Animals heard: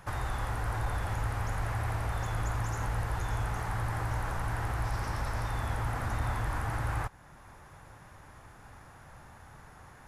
Blue Jay, Northern Cardinal